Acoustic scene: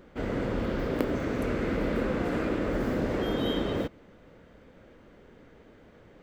subway station